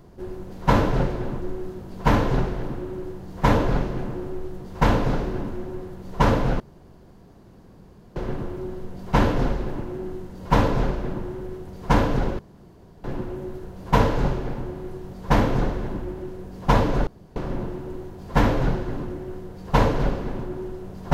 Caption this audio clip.
Fra mit vindue
Construction work recorded from my window summer 2006
bang, banging, construction, field-recording, hammering, hangover, industrial, loud, repetitive, trance, work